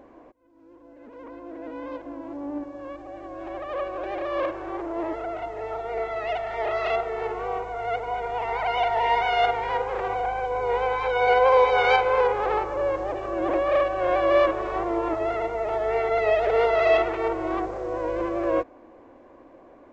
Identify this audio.
Warped Melody
Reversed melody heavily processed on cassette tape.
analog, cassette, electronic, melody, music, old, ominous, retro, strange, synth, tune, warp, warped, weird